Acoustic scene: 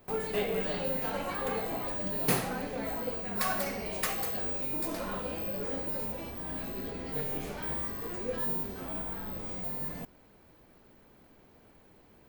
cafe